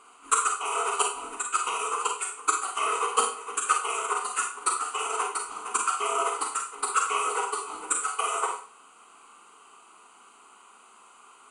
Guiro Rhythm Loop Remix
An instrument named Guiro on a Cuban rhythm mixed with different effect.
This sound come from a rhythm played by a percussionist (not a drum-machine pattern).
guiro, percussion, salsa